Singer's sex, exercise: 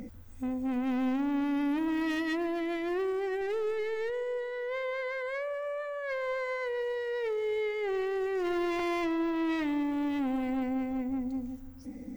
male, scales